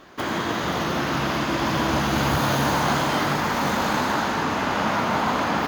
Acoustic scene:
street